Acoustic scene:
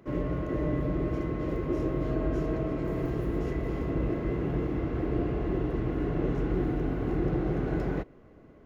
subway